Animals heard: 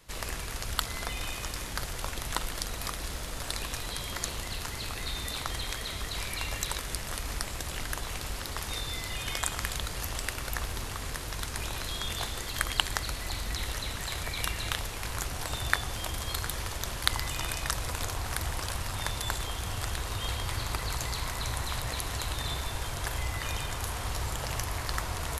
Black-capped Chickadee, Northern Cardinal, Wood Thrush